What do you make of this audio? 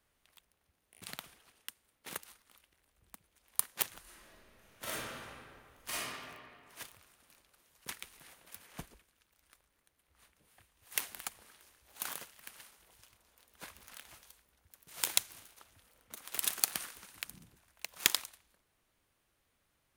Steps on undergrowth
Walking on cracking undergrowth in a forest on Tenerife, Spain in December. Recorded with an Olympus LS-12 and a Rycote windshield.
chaparral, forest, understorey, walk, crack, scrub, footstep, shoe